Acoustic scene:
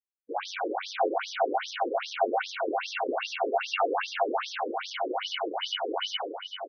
subway station